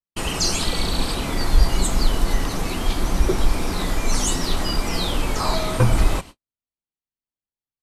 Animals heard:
House Wren